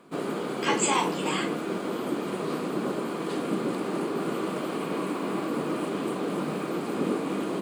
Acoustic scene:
subway